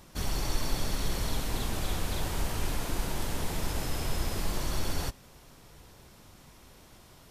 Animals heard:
Black-throated Green Warbler, Dark-eyed Junco, Ovenbird